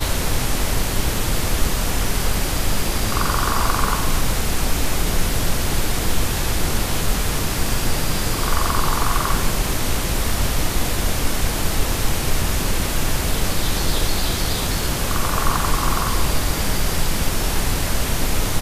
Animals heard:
Dark-eyed Junco, Northern Flicker, Ovenbird